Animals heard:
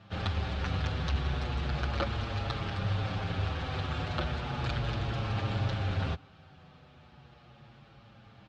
Black-capped Chickadee